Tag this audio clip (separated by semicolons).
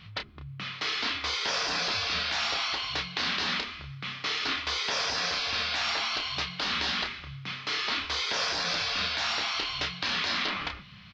75bpm; drumloop; 4